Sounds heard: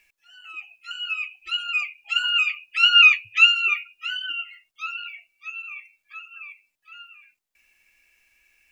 bird, wild animals, animal